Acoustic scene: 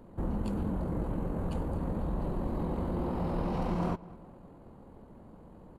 street